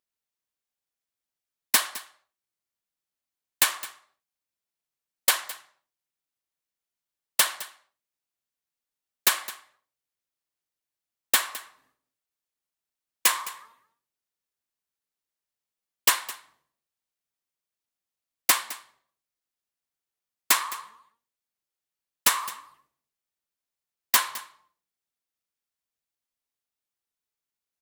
Magnet attracts coins
attracts, coins, impact, magnet, metal, metallic, tin